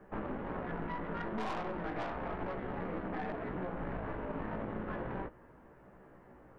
London Underground, Arriving, A
Raw audio of a London Underground train arriving on the Bakerloo line at London Waterloo. The classic "Mind the Gap" can also be heard. Taken around 1:15PM on the weekend, so very crowded (though, you'd be hard pressed to find a time when it isn't crowded!)
An example of how you might credit is by putting this in the description/credits:
The sound was recorded using a "H1 Zoom recorder" on 9th September 2017.
announcement, Arriivng, arriving, bakerloo, gap, london, mind, subway, The, train, tube, underground